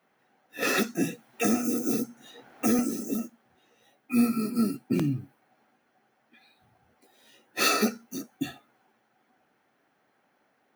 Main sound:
throat clearing